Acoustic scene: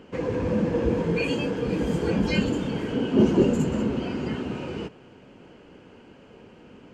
subway